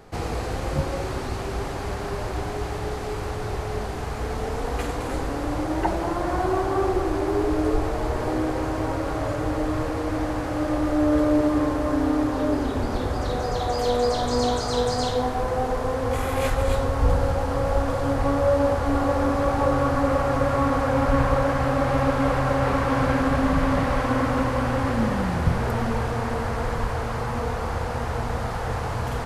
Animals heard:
Ovenbird